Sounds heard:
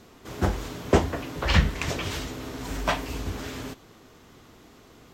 door open close, footsteps